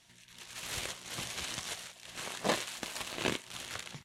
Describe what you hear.
plastic ruffling2
noise, ruffle, plastic